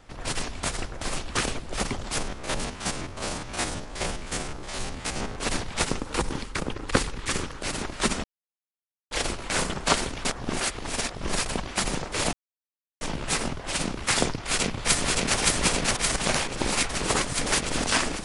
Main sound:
footsteps